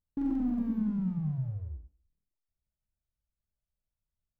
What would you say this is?
Similar to "Attack Zound-03" but with a longer decay. This sound was created using the Waldorf Attack VSTi within Cubase SX.